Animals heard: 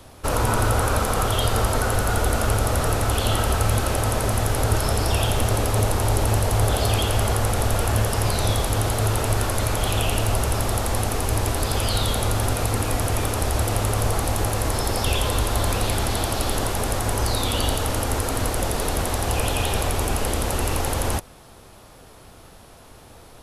Red-eyed Vireo, Red-winged Blackbird